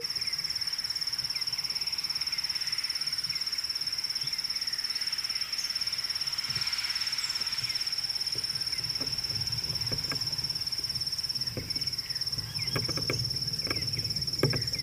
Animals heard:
D'Arnaud's Barbet